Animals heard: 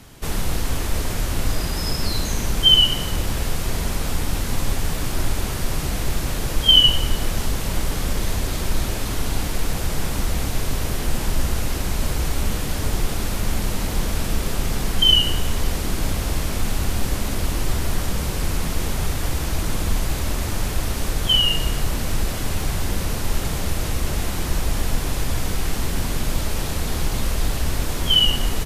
Black-throated Green Warbler, Hermit Thrush